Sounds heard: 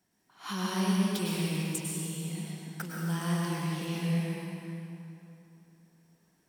female speech and woman speaking, speech, human voice